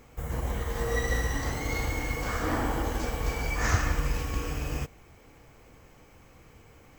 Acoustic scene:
elevator